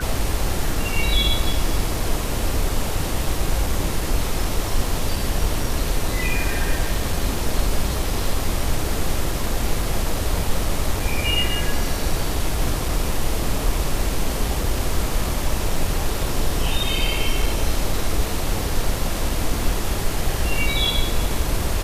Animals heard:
Black-throated Green Warbler, Wood Thrush